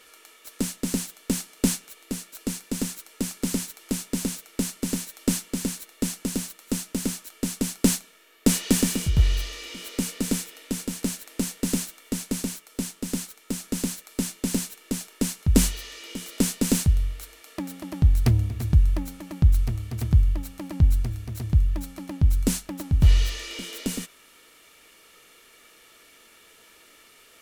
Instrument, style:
drum kit, jazz